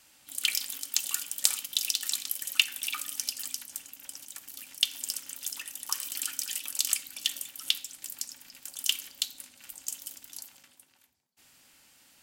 Sound of urination - Number 1